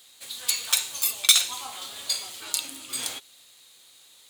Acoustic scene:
restaurant